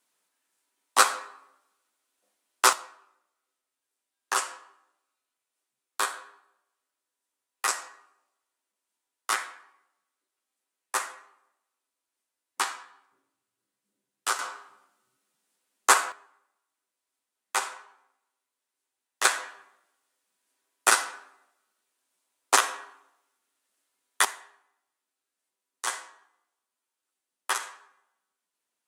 I made a drum recording of We are the world, and this is the handclap track for it. I made some different takes and mixed together. Lots of reverb.
There is also a tambourine track and drums track for the song, synced.